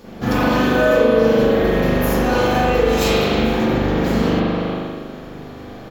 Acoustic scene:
cafe